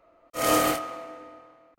stinger robot
robot sound,
sound recorded and processed with vst
automation, machine, interface, bionic, robot, computer, space, android, droid, cyborg, robotic, game, robotics, intelligent, alien, mechanical